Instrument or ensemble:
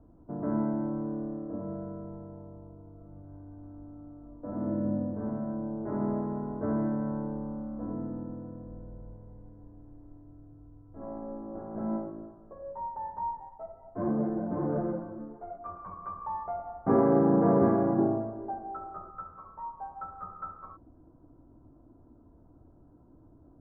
solo piano